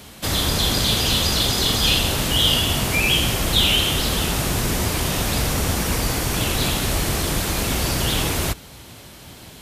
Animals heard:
Ovenbird, Red-eyed Vireo, Scarlet Tanager